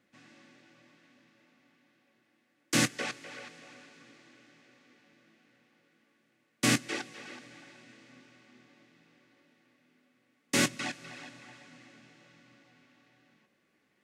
An energetic chord sequence repeated several times. Sounds like throwing some sonic fluid in space.
Both synthetic and organic.
Would fit for house or trance or any kind of music as long as you like synthesizers.
123bpm
Burst, Wide, 123bpm, Tape, Saturation, Trance, Energy, Sequence, Pad, Punch, Chords, Character, Power, House, Loud, Deep, Crunch, Synth